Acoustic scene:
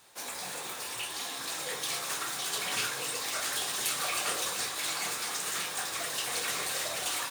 restroom